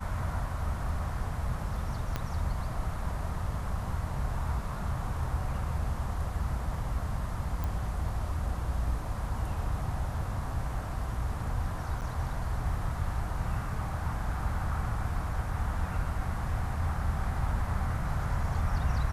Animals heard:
Yellow Warbler